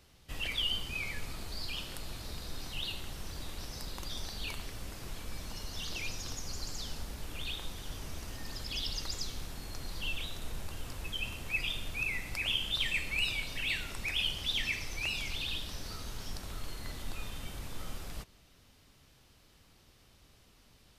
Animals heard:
American Crow, Black-capped Chickadee, Chestnut-sided Warbler, Common Yellowthroat, Hermit Thrush, Red-eyed Vireo, Rose-breasted Grosbeak